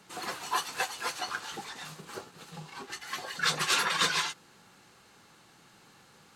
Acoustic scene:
kitchen